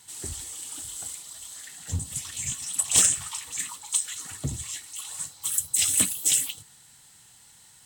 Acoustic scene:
kitchen